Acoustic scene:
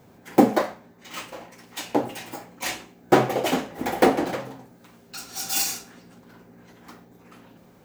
kitchen